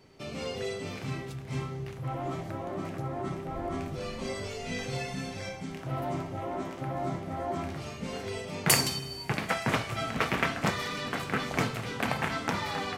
Mexican Dance-Street Fair
June 12, 2010 in Cambridge, Mass. While making field recordings, I stumbled upon a street fair where people were performing a Mexican sword dance.
dance, fair, mexican, street, sword